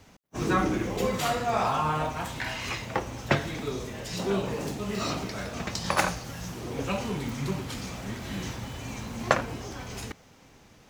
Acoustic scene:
restaurant